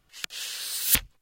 Queneau frot metal 24
prise de son de regle qui frotte
clang, cycle, frottement, metal, metallic, piezo, rattle, steel